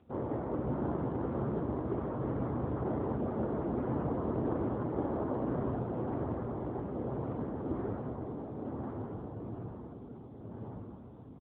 0309 Train over bridge from below 3
Train, metro passing over the bridge, recording from below the bridge.
20120616
field-recording, korea, metro, seoul, train